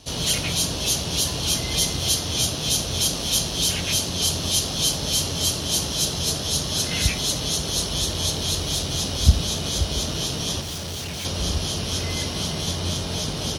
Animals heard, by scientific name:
Cryptotympana takasagona